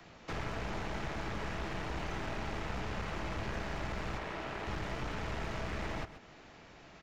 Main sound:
fan